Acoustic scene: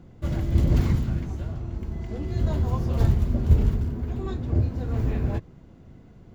bus